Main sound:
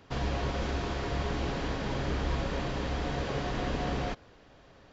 fan